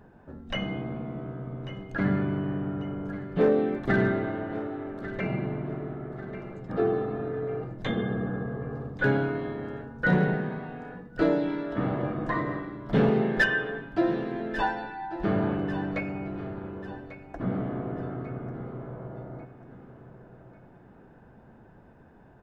Piano playing; bad; medium distant
Recording of nonsense piano playing.
bad, playing